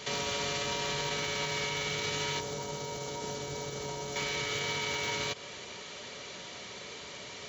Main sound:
pump